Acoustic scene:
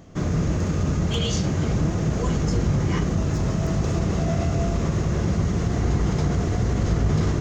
subway